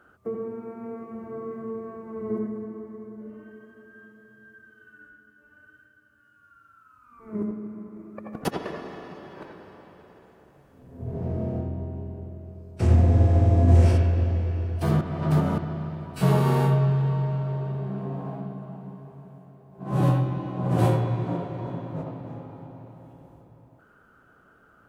A wacom-tablet live improvisation of a spectral-analysis of single piano notes/noises (as found in my noisepiano-samplepack)
electronic, atmo, kyma, piano, tablet, wacom, live, noise, horndt, blips, blip, marcus, spectral-analysis, improvisation, atmosphere, sound, random